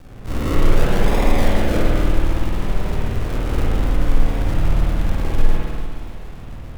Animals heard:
Black-throated Green Warbler, Ovenbird, Red-eyed Vireo, Scarlet Tanager